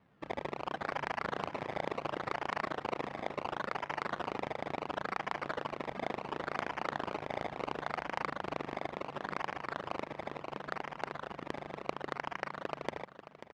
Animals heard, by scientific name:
Odontura glabricauda